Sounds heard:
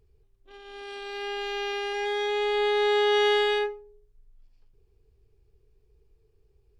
bowed string instrument, musical instrument, music